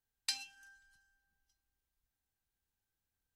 Teapot lid - pliers - hard strike - SM58 - 4 inches
I struck the lid of a Lagostina M96A tea pot using 8-inch Channellock steel pliers. I sampled the strike twice, using medium and heavy speed.
Both samples were Normalized.
Teapot-lid, pliers, Shure-SM58